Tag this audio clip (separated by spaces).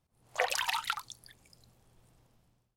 Water Splash Small Swooshing Flow Pool Swirl Swirling